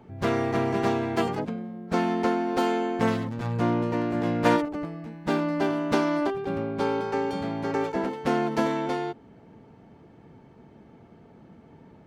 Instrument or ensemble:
acoustic guitar